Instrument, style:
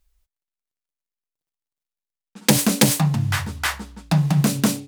drum kit, neworleans